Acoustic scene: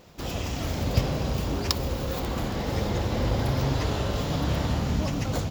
residential area